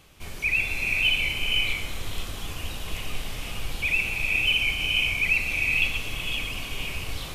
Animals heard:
American Robin, Black-throated Green Warbler, Red-eyed Vireo, Red-winged Blackbird